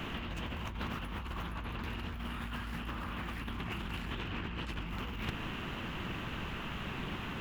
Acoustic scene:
park